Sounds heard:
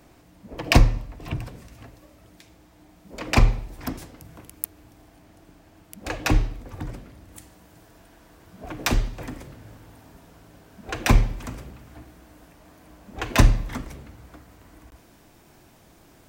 door open close